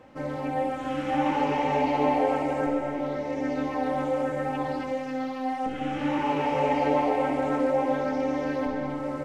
passing by
a semi religious sound with a modern small choir.Made with Ableton.